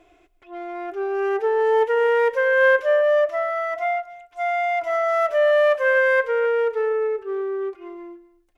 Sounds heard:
wind instrument and woodwind instrument, musical instrument, music